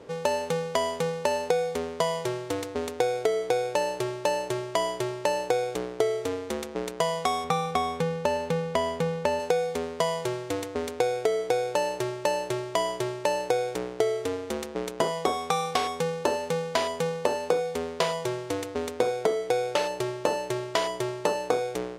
Let Me See Ya Bounce (8-Bit music)
"Let Me See Ya Bounce" is an 8-Bit-style music piece that brings back the retro game vibes. Purely synth-crafted.
It is taken from my sample pack "107 Free Retro Game Sounds".
8bit, audio, game, music, retro